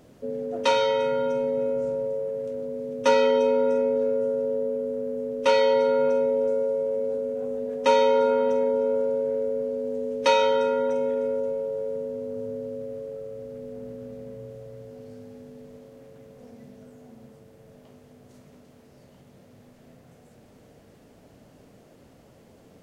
bells pselva 1
Church bells from Port de la Selva (village near Cadaqués, Catalonia). Time: 20 hours. Recorded with MD Sony MZ-R30 & ECM-929LT microphone.